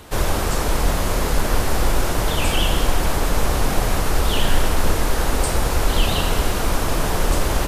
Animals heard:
Red-eyed Vireo